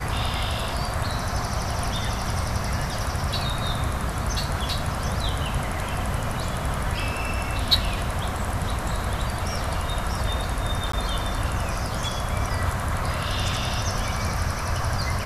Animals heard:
Gray Catbird, Red-winged Blackbird, Song Sparrow, Swamp Sparrow